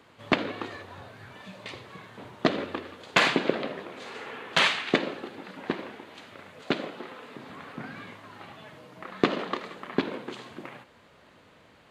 Recorded 11:00 PM. Recorded with an iPhone. Not very loud fireworks. Almost the new year! Just gotta record 11:30 and 12:00. Happy new year everybody!